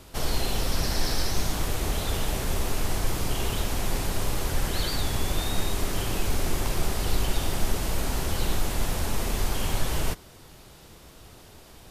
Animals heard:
Black-throated Blue Warbler, Eastern Wood pewee, Red-eyed Vireo